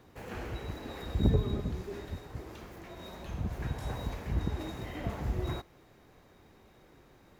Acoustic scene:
subway station